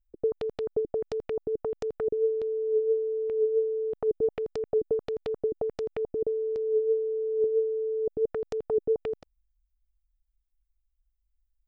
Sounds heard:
telephone, alarm